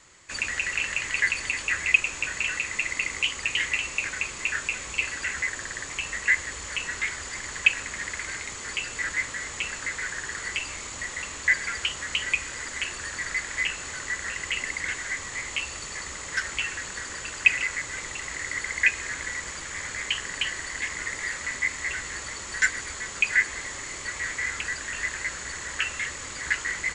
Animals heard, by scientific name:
Boana bischoffi, Sphaenorhynchus surdus